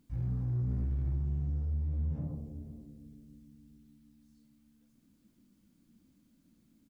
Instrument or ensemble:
bass drum